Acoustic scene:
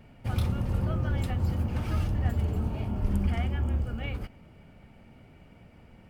bus